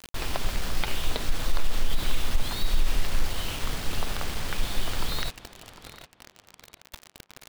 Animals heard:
Hermit Thrush, Red-eyed Vireo